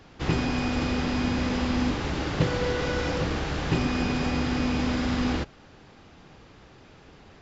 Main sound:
slide rail